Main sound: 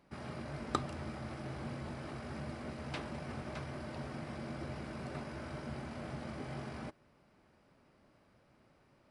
washing machine